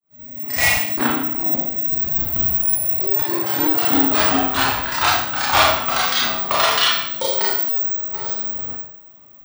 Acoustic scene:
kitchen